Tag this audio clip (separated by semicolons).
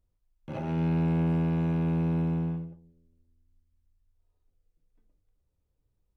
E2; neumann-U87; single-note